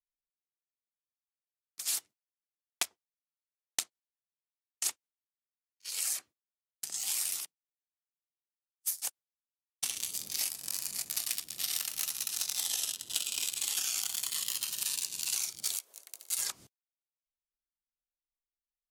Tearing Paper Index Cards By Hand
Sound effect of paper index cards being torn, by hand, with multiple performances at different speeds and intensities. Recorded on a Neumann KMR 81i into high-end studio preamps.
Trimmed in Pro Tools with a gentle High Pass filter, no other effects added.
tearing, tearing-paper, ripping, sound-effect, paper, tear